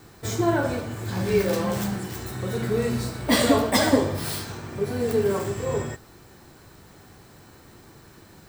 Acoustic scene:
cafe